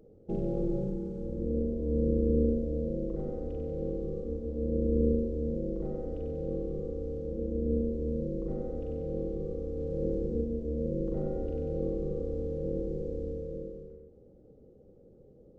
pad 007 deepspace hammered acoustics
deep pad sounds based on mallet sounds, physical modelling
dub, echo, experimental, key, mallet, pad, reaktor, sounddesign